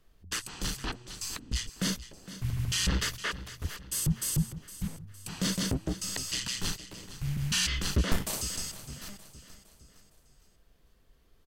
One in a series of 4-bar 100 BPM glitchy drum loops. Created with some old drum machine sounds and some Audio Damage effects.
100-bpm, 4-bar, bass, beat, digital, drum, glitch, loop, snare, sound-design